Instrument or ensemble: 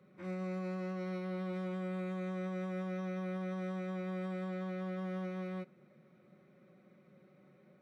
cello